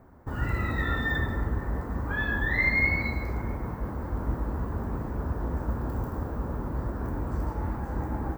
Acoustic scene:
park